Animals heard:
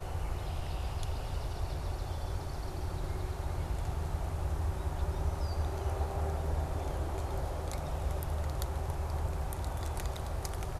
Red-winged Blackbird, Swamp Sparrow